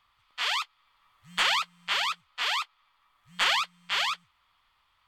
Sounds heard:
alarm